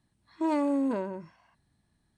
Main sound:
sigh